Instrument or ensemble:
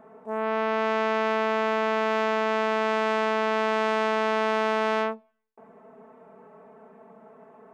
trombone